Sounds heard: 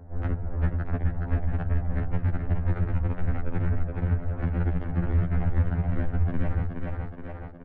bird, wild animals, animal